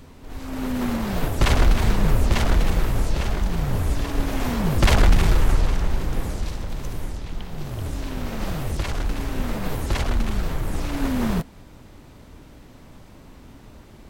Artillery Barrage I made with a Game Software called Unity.
Explosion Sound created by Steveygos93.
If you use this, you have to credit Steveygos93 for the original explosion.